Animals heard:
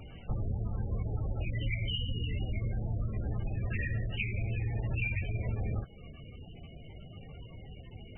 Gray Catbird